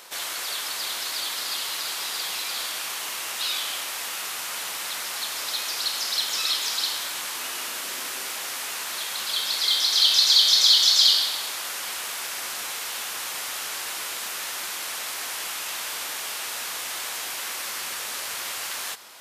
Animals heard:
Ovenbird, Yellow-bellied Sapsucker